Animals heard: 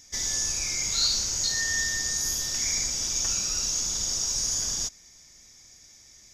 Cinereous Tinamou